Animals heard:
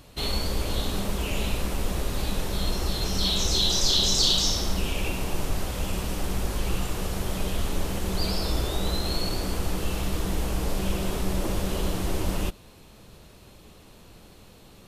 Eastern Wood pewee, Ovenbird, Red-eyed Vireo